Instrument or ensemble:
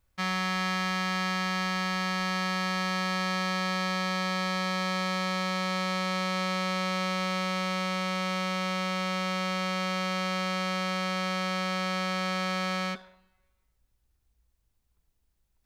accordion